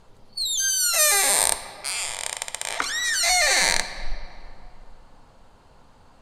Door Creak sfx
Creak, Squeak, Open, Door